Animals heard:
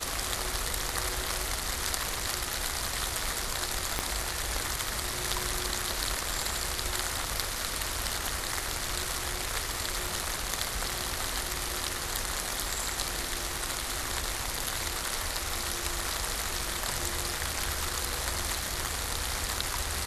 Brown Creeper